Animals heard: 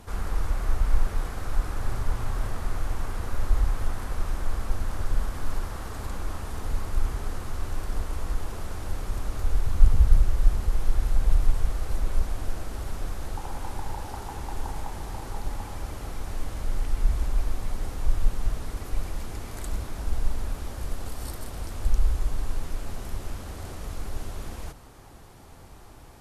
Yellow-bellied Sapsucker